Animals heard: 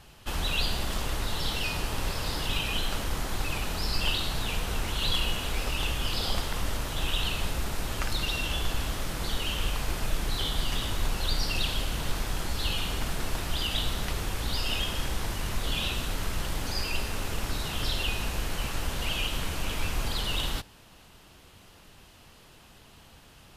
Red-eyed Vireo